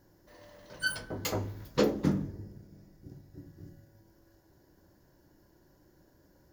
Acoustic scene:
elevator